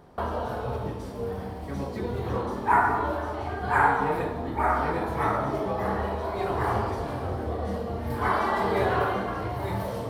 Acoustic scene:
crowded indoor